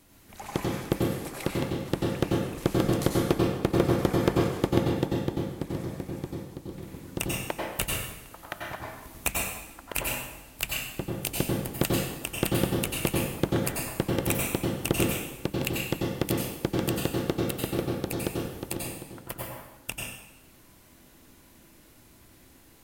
SonicPostcard WB Rabia
Here's the SonicPostcard from Rabia, all sounds recorded and composition made by Rabia from Wispelbergschool Ghent Belgium
belgium, cityrings, ghent, sonicpostcards, wispelberg